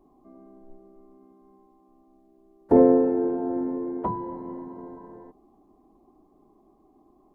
Sad piano music for a variety of projects.
Made with FL studio 21.
--------------------------------------WARNING-----------------------------------------
You are allowed to: Share/edit/remix/use/integrate this song in any project as long as the appropriate credits are given or if the project remains private. Failing to comply will result in your project, any type, being taken down.